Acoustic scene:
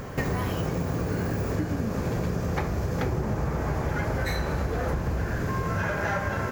subway